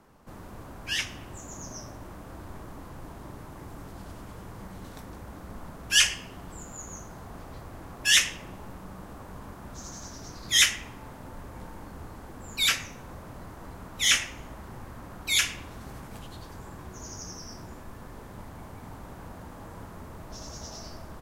Another recording with my latest toy: the Zoom H2, again with the build in microphones, this time a magpie had to "talk" into the recorder.